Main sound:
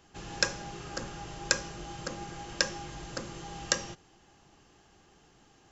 valve